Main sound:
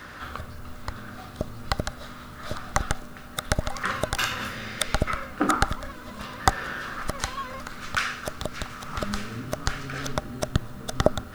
mosquito